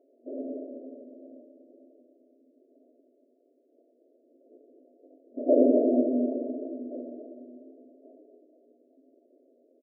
Tampon-Fermeture
Closing the door to the unofficial catacombs of Paris from downstair recorded on DAT (Tascam DAP-1) with a Sennheiser ME66 by G de Courtivron.
door, catacombs, career, paris, underground, closing